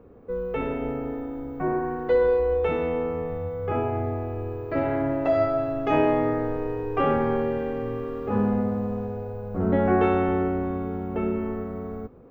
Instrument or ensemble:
solo piano